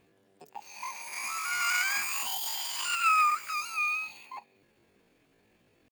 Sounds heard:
breathing, respiratory sounds